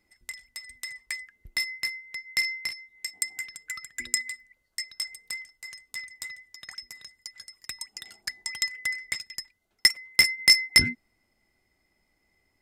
we can listen sounds recorded at home.
france, rennes, sonicsnaps, lapoterie